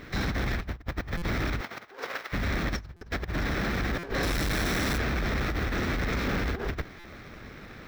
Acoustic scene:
park